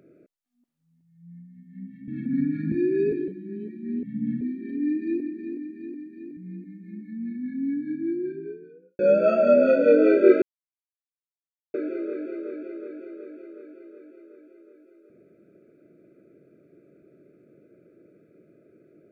Angry Planet
Very retro Italian sci-fi vibe.
alien, electronic, loop, loops, sci-fi, sound-design, soundscape, synth